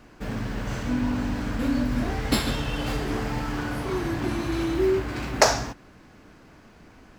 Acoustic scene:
cafe